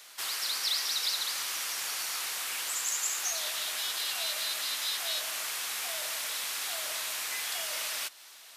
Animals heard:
Black-capped Chickadee, Chestnut-sided Warbler, Ovenbird, Wood Thrush, Yellow-billed Cuckoo